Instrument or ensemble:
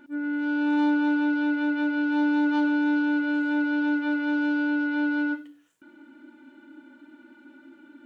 baroque tenor recorder